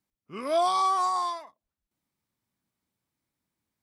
116 reus schrikt
Shout.
Recorded for some short movies.
sfx, effects, shock, shout, scream, sound-design, foley, sounddesign, screaming, cartoony, short, strange, man, gamesound, vocal